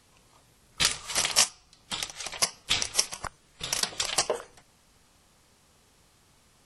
The sound of (effortfully)
raising and lowering typical
window blinds.